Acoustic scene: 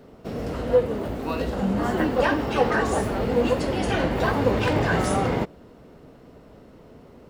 subway station